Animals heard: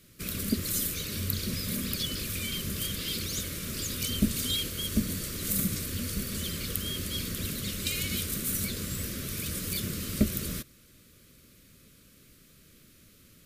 Gabar Goshawk